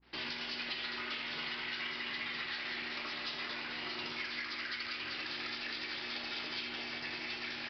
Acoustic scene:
restroom